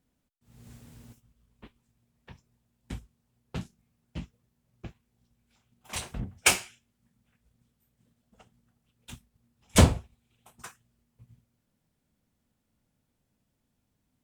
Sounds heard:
door open close, footsteps